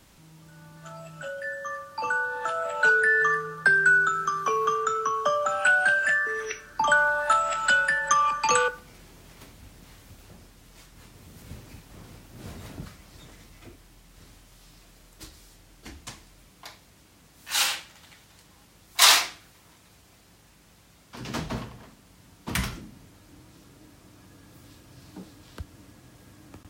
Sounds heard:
door open close, footsteps, phone ringing